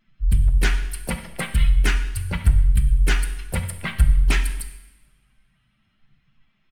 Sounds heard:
drum kit, percussion, musical instrument, music